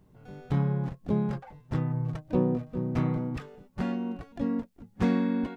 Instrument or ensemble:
acoustic guitar